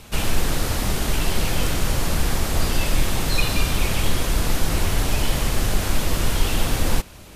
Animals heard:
Blue Jay, Red-eyed Vireo